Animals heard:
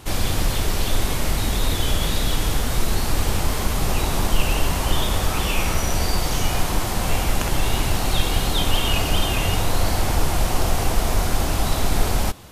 Eastern Wood pewee, Ovenbird, Red-breasted Nuthatch, Scarlet Tanager, Veery